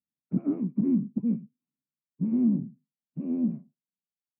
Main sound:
throat clearing